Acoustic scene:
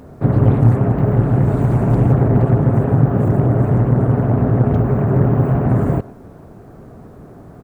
car